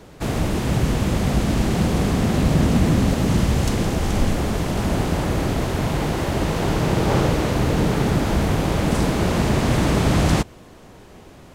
Stormy winds through the trees
High winds over night recorded from the bedroom window. Trees opposite are 60 ft Tall and bare. Wind gusts at peak 35-40 MPH.